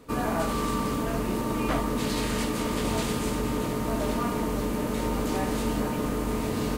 Ring bell Morskoi Volk bar1
Ringing bell in the bar "Morskoi volk" ("Sea dog"). Novosibirsk, Academ gorodok.
Recorded: 2013-12-11.
Recorder: Tascam DR-40.